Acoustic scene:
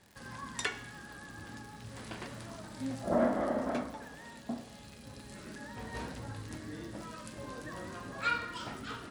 restaurant